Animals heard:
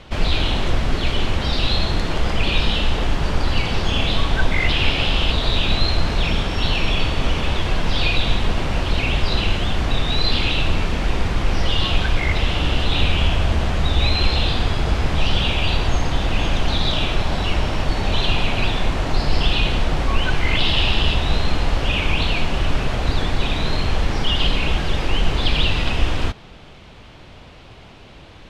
Black-throated Green Warbler, Eastern Wood pewee, Red-eyed Vireo, Red-winged Blackbird, Song Sparrow